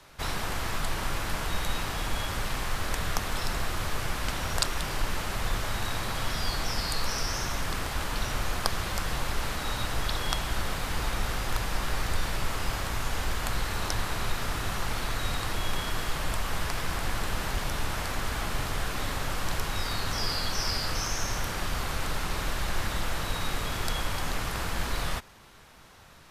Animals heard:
Black-capped Chickadee, Black-throated Blue Warbler, Black-throated Green Warbler, Hairy Woodpecker, Winter Wren